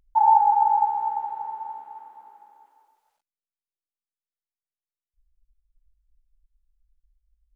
Sonar A DRY
Processed recording of a railing in the key of A.